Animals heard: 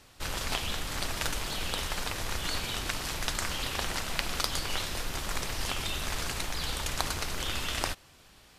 Red-eyed Vireo